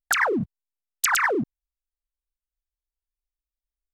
Laser gun
Single and double shots